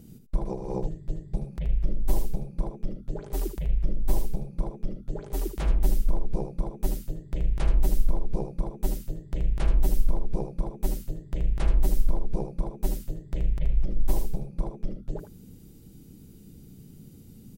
I created this vocal percussion loop using my voice, Hydrogen, and Audacity.